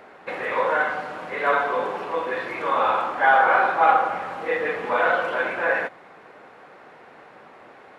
sennheiser 416 fostex fr2
maybe highpass -18dB/8ª @100Hz
bus station